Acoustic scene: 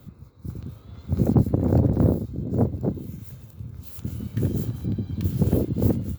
residential area